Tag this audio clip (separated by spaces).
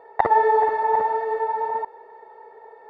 game sfx fx audio jungle effext sound vicces beat pc